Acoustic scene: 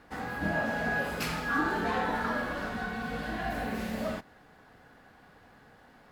crowded indoor